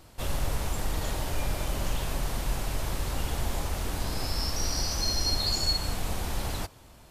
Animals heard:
Black-throated Green Warbler, Hermit Thrush, Red-eyed Vireo, Yellow-rumped Warbler